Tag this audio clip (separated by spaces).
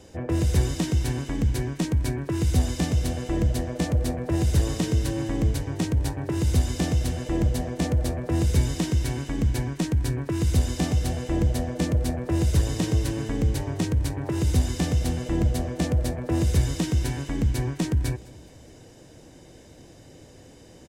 background fantasy fragment game loop music suspense